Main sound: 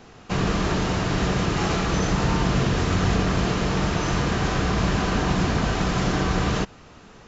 fan